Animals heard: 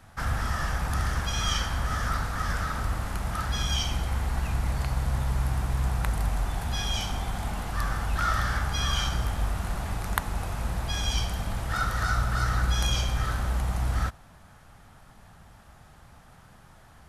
American Crow, Blue Jay, Northern Cardinal